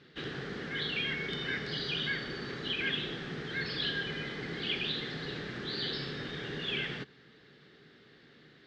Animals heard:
Black-throated Green Warbler, Red-eyed Vireo, White-breasted Nuthatch, White-throated Sparrow, Wood Thrush